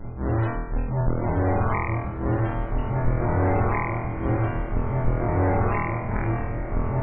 bassline with clicks e c120bpm-06
bassline with clicks e c120bpm
acid, ambient, bass, bassline, bounce, club, dance, dub-step, electro, electronic, glitch-hop, house, loop, rave, seq, sequence, synth, synthline, techno, trance